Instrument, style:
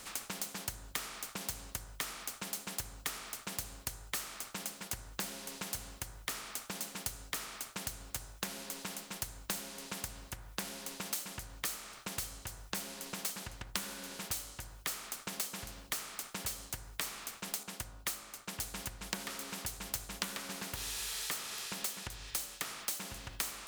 drum kit, funk